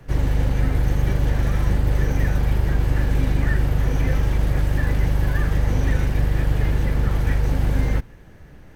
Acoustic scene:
bus